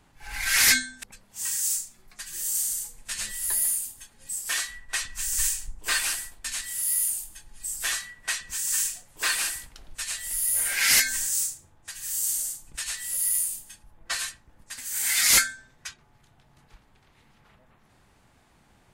A Awesome Sword Fight
Battle, Fight, Sword